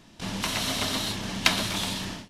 mono field recording made using a homemade mic
in a machine shop, sounds like filename--drilling into a broken record!